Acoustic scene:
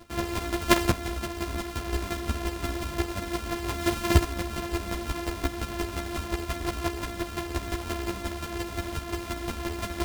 park